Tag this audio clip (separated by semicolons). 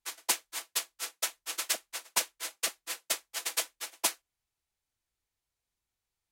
beat; drum; drum-loop; groovy; hit; improvised; loop; one; percs; percussion; shot; techno